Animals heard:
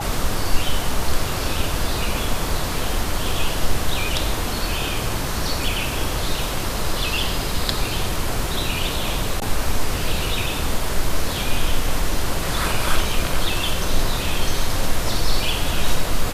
Pine Warbler, Red-eyed Vireo